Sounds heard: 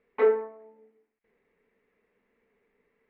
bowed string instrument, musical instrument, music